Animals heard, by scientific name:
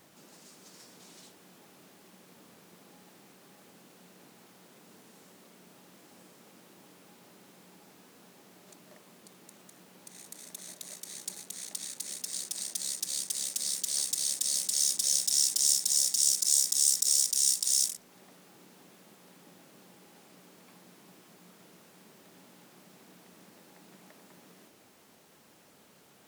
Chorthippus mollis